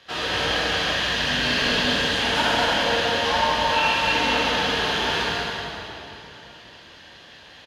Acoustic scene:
cafe